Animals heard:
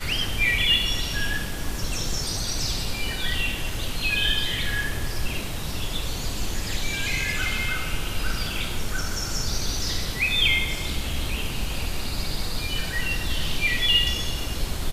American Crow, Black-and-white Warbler, Chestnut-sided Warbler, Pine Warbler, Red-eyed Vireo, Rose-breasted Grosbeak, Unknown, Wood Thrush